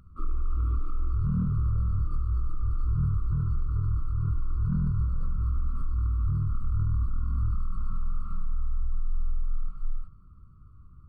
Realistic Alien Abduction
THE DARK FUTURE
Dark Suspenseful Sci-Fi Sounds
Just send me a link of your work :)